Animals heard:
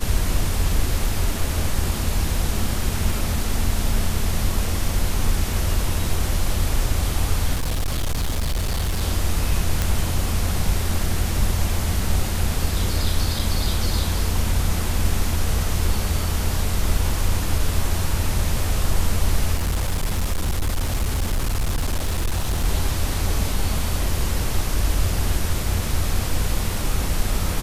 Ovenbird